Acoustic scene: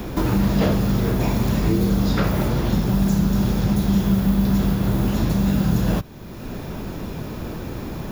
restaurant